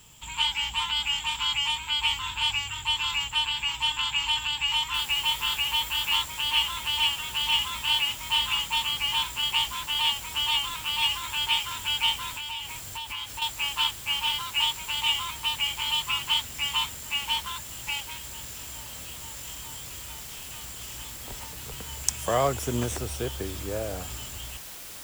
Loud Rhythmic Frogs
Loud, insane frogs in Pass Christian, Mississippi. They chirp in a rhythm that sounds almost like techno music. Loud, repetitive sounds that make you feel like you're going crazy. Recorded at very close range with my iPhone 8.